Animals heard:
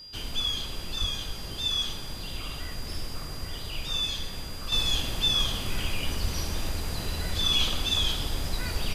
American Crow, Blue Jay, Red-eyed Vireo